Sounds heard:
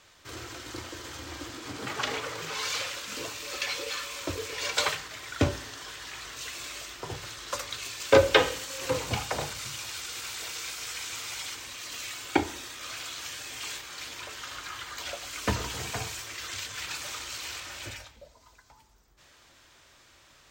cutlery dishes, running water